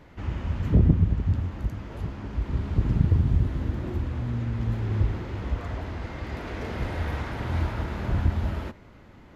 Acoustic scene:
street